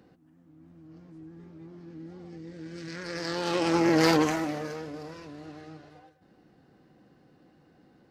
motorcycle dirt bike motocross pass by fast doppler